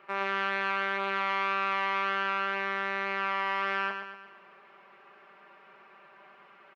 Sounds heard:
trumpet, brass instrument, musical instrument, music